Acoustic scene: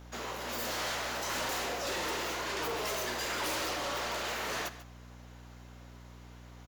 restaurant